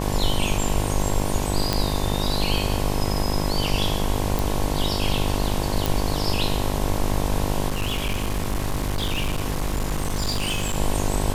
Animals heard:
Black-throated Green Warbler, Blackburnian Warbler, Eastern Wood pewee, Ovenbird, Red-eyed Vireo